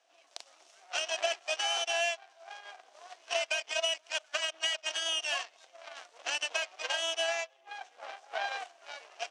Two vendors at a market stall in Doncaster, South Yorkshire, shouting about offers with bananas and strawberries. Male voice. 4th-gen-ipod touch, edited with Audacity
strawberries, banana, market, market-day, male, town, sale, doncaster, bananas, stall, vendor, field-recording, offer, strawberry, people, ambience, announcement, voice, fruit